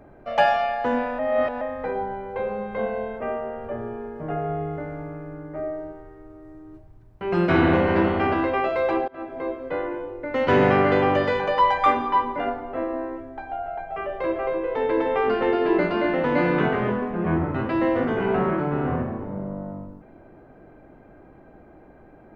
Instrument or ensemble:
solo piano